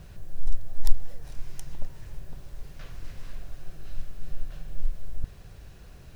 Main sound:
mosquito